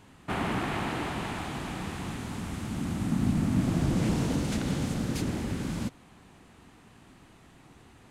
Ocean waves rolling, roaring and breaking on the vast Reynis Beach (near Vik, S Iceland). Shure WL183, FEL preamp, Edirol R09 recorder